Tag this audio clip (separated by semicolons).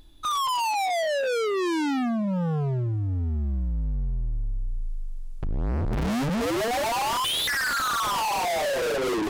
noise; filter; distorted-sweep; deep